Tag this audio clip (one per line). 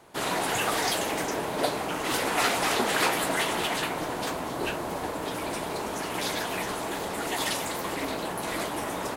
mar
ocean